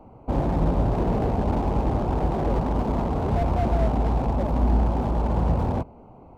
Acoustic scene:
street